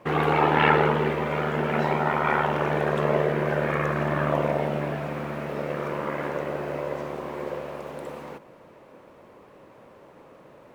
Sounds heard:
aircraft, vehicle